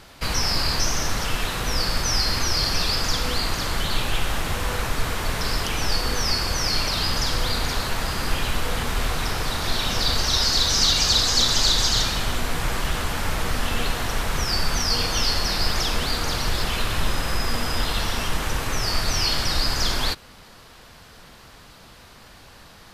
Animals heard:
Black-throated Blue Warbler, Black-throated Green Warbler, Louisiana Waterthrush, Ovenbird, Red-eyed Vireo